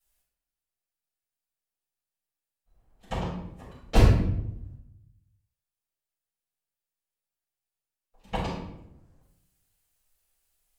Close perspective, inside